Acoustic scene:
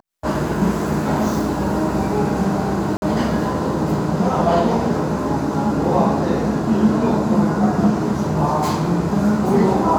restaurant